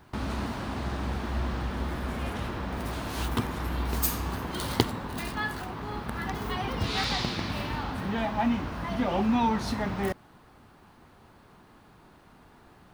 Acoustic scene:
park